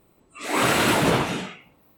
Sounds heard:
mechanisms